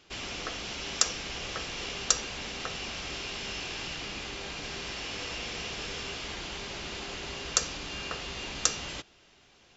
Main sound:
valve